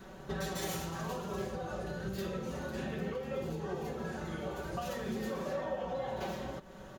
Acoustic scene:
restaurant